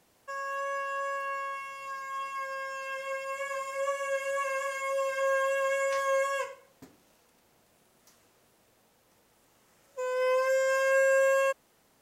hand maded reed
in cane river
trumpet folklore